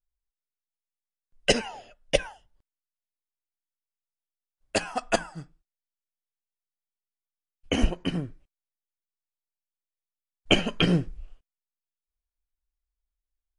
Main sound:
cough